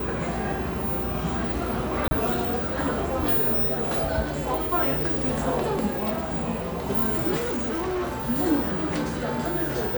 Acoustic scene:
cafe